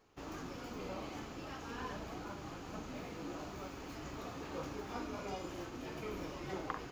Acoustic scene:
restaurant